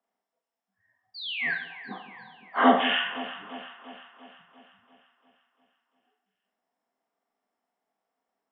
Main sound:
sneeze